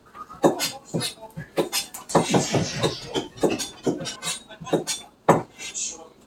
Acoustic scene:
kitchen